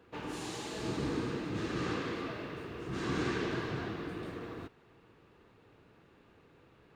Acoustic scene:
subway station